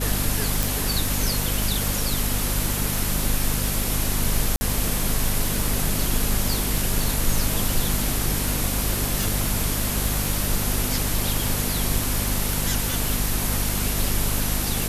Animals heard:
Erckel's Francolin, Hawaii Amakihi, Yellow-fronted Canary